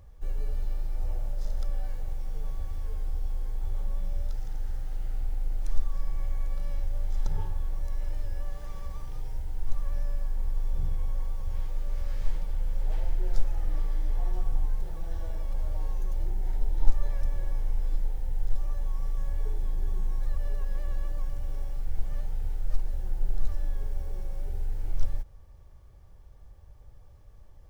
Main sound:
mosquito